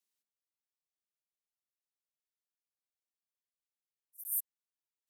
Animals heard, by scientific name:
Synephippius obvius